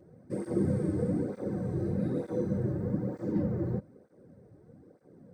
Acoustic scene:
subway